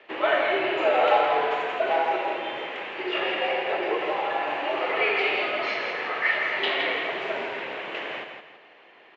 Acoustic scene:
subway station